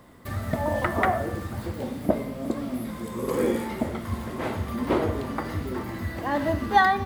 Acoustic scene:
restaurant